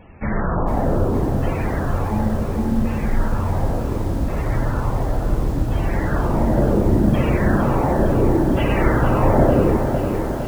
Hotel do Mar 2012-5
Hotel do Mar,Sesimbra, Portugal 19-Aug-2012 23:10, recorded with a Zoom H1, internal mic with standard windscreen.
Ambiance recording.
Everybody seems to have gone to bed now. There is no noise comming from the street or the hotel bar. You can hear me walking away from the recorder in the my room balcony, gettting into the room and closing the door. My wife is in the room watching TV (you can briefly hear the TV when I open the balcony door to go to the room).
ambiance, August, balcony, closing-door, footsteps, hotel, night, Portugal, quiet, sea, Sesimbra, Summer, waves